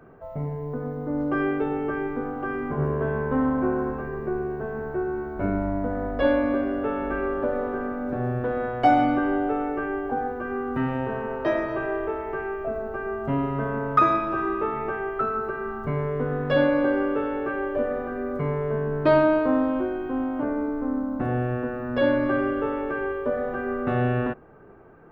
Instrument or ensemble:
solo piano